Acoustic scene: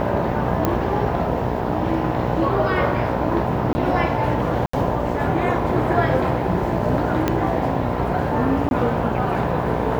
crowded indoor